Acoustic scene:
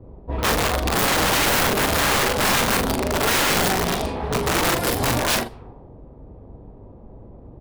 crowded indoor